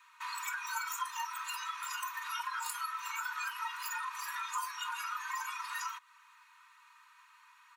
Sound of a meat grinder at the kitchen of UPF Communication Campus in Barcelona.
kitchen, meat-grinder, machinery, UPF-CS14, cooking, cafeteria, campus-upf